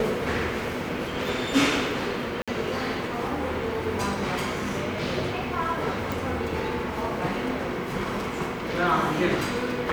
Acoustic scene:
subway station